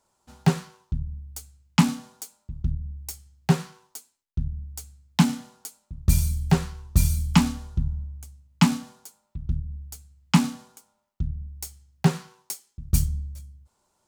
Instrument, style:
drum kit, hiphop